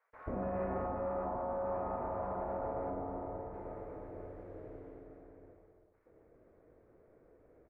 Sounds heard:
gong, percussion, musical instrument, music